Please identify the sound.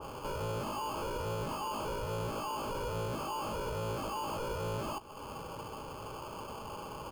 quantum radio snap126
Experimental QM synthesis resulting sound.